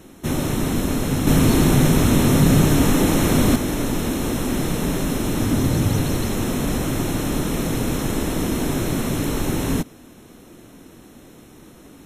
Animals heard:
Nashville Warbler